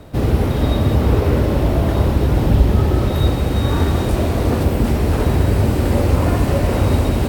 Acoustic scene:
subway station